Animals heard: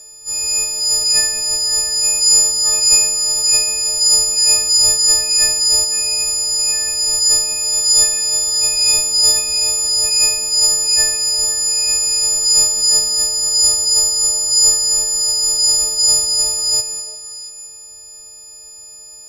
Amazonian Grosbeak, Buff-breasted Wren, Hauxwell's Thrush